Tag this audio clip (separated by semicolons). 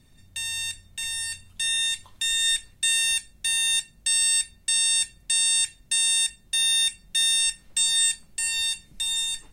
ambiance; clock; field-recording